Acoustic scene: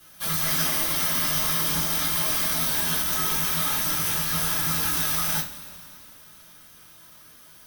restroom